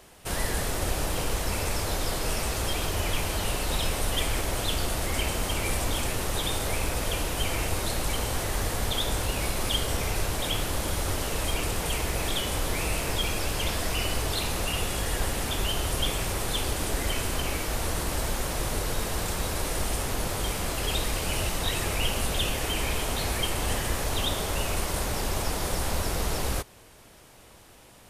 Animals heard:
Black-headed Grosbeak